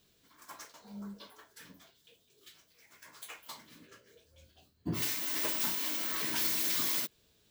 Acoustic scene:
restroom